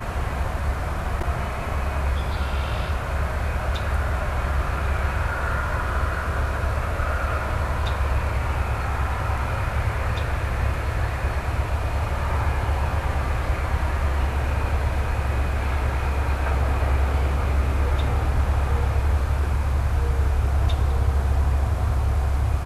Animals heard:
Red-winged Blackbird